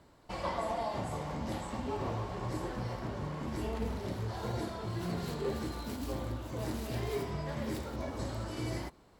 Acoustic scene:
cafe